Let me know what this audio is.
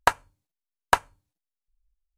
Switch Off
Created with: Music Forge Project Library
Software: Exported from FL Studio 11 (Fruity Edition)
Recording device: This is not a field recording. (Some VST might have)
Samples taken from: FL Studio 11 Fruity Edition
Library:
(Scores are now included in the patcher)
Patcher>Event>Switch>Light Switch
Set To "Off"
Switch, Light, Event, Off, MFP, Music-Forge-Project